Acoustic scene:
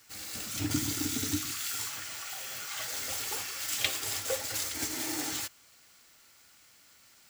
kitchen